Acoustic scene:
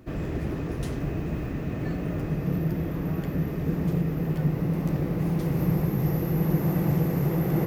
subway